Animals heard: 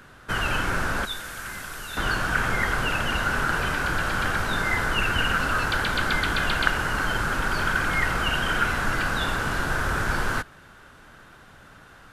Apapane